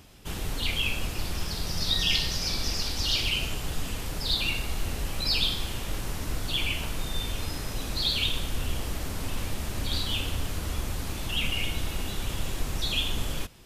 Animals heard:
Hermit Thrush, Ovenbird, Red-eyed Vireo